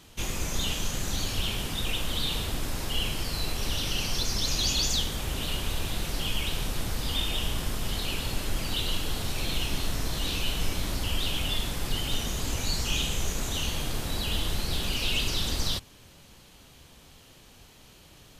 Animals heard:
Black-and-white Warbler, Black-throated Blue Warbler, Chestnut-sided Warbler, Ovenbird, Red-eyed Vireo